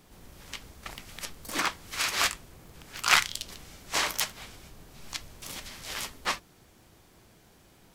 Shuffling on concrete: slippers. Recorded with a ZOOM H2 in a basement of a house, normalized with Audacity.